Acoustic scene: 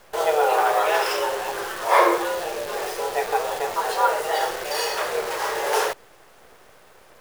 restaurant